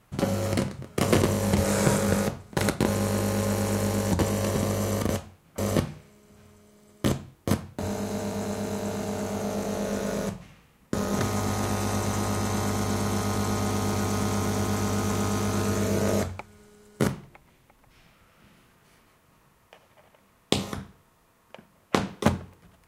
lose electrical connection
loose electrical connection.
electrical, connection